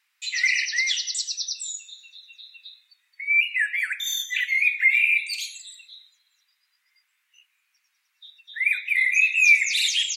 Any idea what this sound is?
Dawn Chorus - Birdsong - London - UK
A mono recording of a Friday morning dawn chorus, 5 a.m.
nature, spring, blackbird, early, chorus, field-recording, robin, coaltit, dawn, naturesound, birdsong, bird, morning, birds